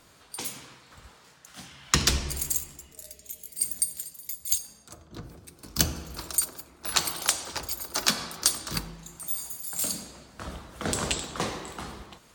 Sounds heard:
door open close, footsteps, keychain